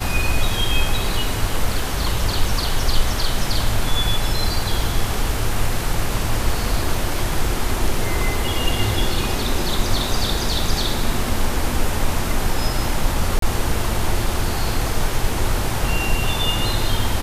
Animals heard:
Hermit Thrush, Ovenbird